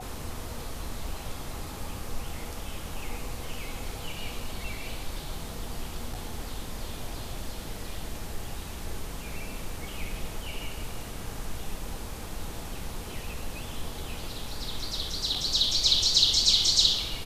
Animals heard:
American Robin, Ovenbird, Scarlet Tanager